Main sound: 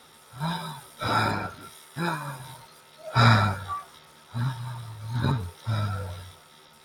sigh